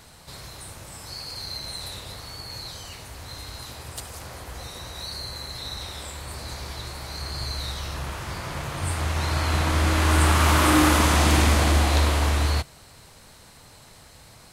Japan Yukinoura Bamboo Forest and Road
In Yukinoura (town), Saikai (municipality), Nagasaki (prefecture), Kyushu (island), Japan (country). Bamboo forrest beside of the big street leading in and out of the town. Recorded in autumn, Nov 21st, 2016, around 16:30 (4:30 PM).
animals, bamboo, bamboo-forrest, birds, bus, cars, chirping, field-recording, forrest, Japan, Japanese, Kyushu, Nagasaki, nature, passing-by, Saikai, squeaking, squeeking, town, traffic, trees, trucks, woods, Yukinoura